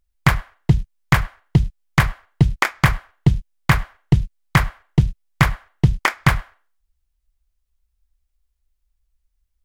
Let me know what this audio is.
Dance loop 140bpm
Clap, Drum, House, Electro, Kick, Dance, Loop, EDM, Techno